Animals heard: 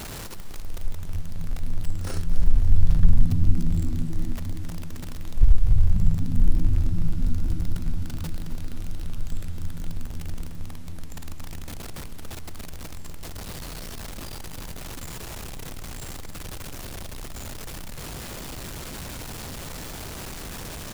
Brown Creeper, Winter Wren